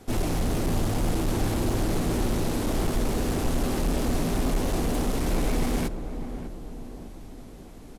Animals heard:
White-breasted Nuthatch